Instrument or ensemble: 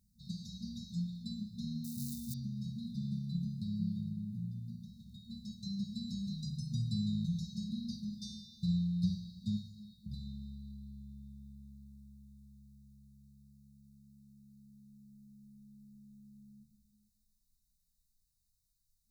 solo piano